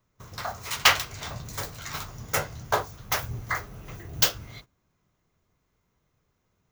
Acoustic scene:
elevator